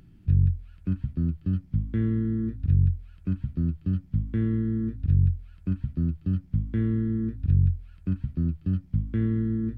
FunkBass GrooveLo0p Gm 7
Funk Bass Groove | Fender Jazz Bass
Ableton-Bass, Ableton-Loop, Bass, Bass-Groove, Bass-Loop, Bass-Recording, Bass-Sample, Bass-Samples, Beat, Compressor, Drums, Fender-Jazz-Bass, Fender-PBass, Fretless, Funk, Funk-Bass, Funky-Bass-Loop, Groove, Hip-Hop, Jazz-Bass, Logic-Loop, Loop-Bass, New-Bass, Soul, Synth-Bass, Synth-Loop